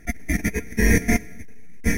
photo file converted in audio file
photo, audio